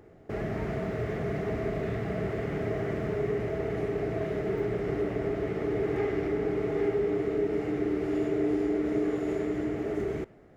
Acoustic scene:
subway